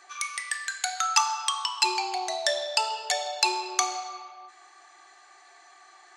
Xylophone scale descent improv
Short passage improvised on a Kontakt factory sample-library xylophone.
xylophone, scale, sample-instrument, melody, short-phrase